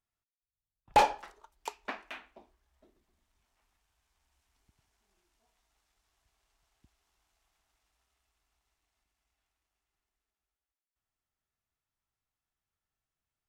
Pullo, korkki auki, kuohuviini / Fizz cork popping, opening a bottle, pop, hiss
Kuohuviinipullon korkin aukaisu, poksahdus, korkki lattialle, sihinää. Samppanjapullo.
Äänitetty / Rec: Analoginen nauha / Analog tape
Paikka/Place: Yle Finland / Tehostearkisto / Soundfx-archive
Aika/Date: 13.06.1980
Yle, Aukaisu, Cap, Open, Poksahdus, Cork, Bottle, Field-Recording, Suomi, Auki, Soundfx, Yleisradio, Champagne, Finnish-Broadcasting-Company, Fizz, Finland, Kuohuviini, Tehosteet, Pop, Korkki, Pullo, Samppanja